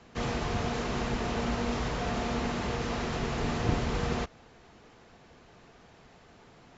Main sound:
fan